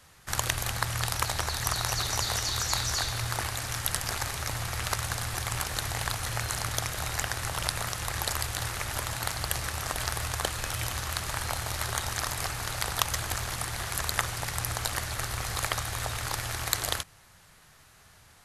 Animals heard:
Ovenbird